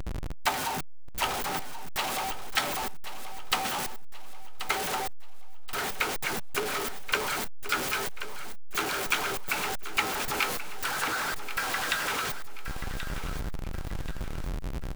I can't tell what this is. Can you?
Long Version all the buttons put together!
Entire recording of pressing buttons plastic ones in a studio atmosphere with a Zoom H6.
button, button-click, buttons, click, game, plastic, press, push, sfx, sound, switch